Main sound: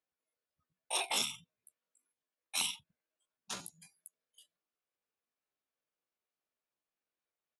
throat clearing